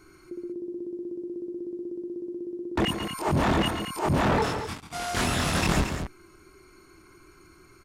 marimba trill grunt glitchese
Casio CA110 circuit bent and fed into mic input on Mac. Trimmed with Audacity. No effects.
Circuit, Casio, Table, Hooter, Bent